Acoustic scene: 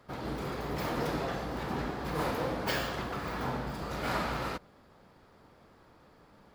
restaurant